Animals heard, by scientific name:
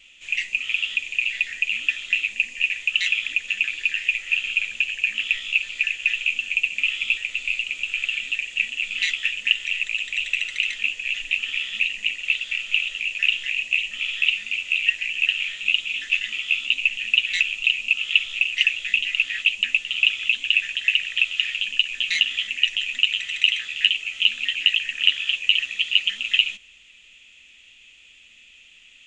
Boana bischoffi, Leptodactylus latrans, Scinax perereca, Sphaenorhynchus surdus